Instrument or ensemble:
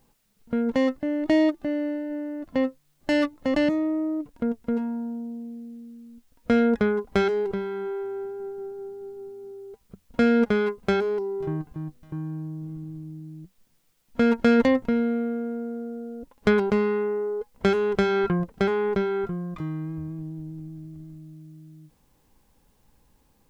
acoustic guitar